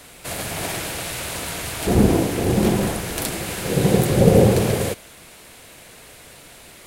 1:18 of going away storm with few far strikes at the end.